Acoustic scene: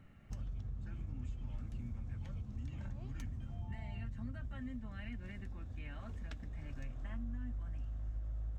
car